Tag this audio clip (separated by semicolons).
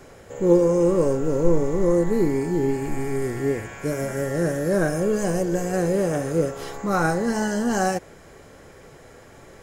carnatic; carnatic-varnam-dataset; compmusic; iit-madras; music; varnam